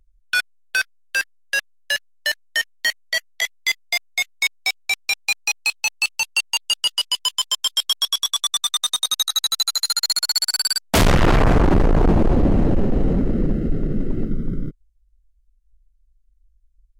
Countdown-Boom
ticking bomb-like countdown until it booms!!!